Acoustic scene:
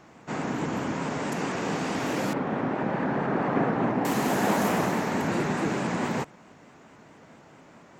street